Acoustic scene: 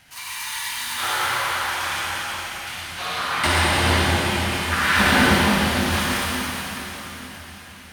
restroom